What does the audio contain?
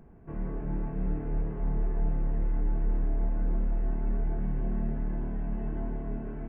Five minutes of dark drone with binaural effects.
Created by processing in SirenAudio Generative pad generated by DSK Ethereal PadZ 2.
First few seconds long pad was generated in DSK Ethereal PadZ 2 synthesizer.
Then it was loaded into SirenAudio Generative granular processor and spliced into random segments. Generative played those segments randomly, reversing and overlapping them.
After all, some binaural autopanning effects were added.
atmosphere, binaural, dark, drone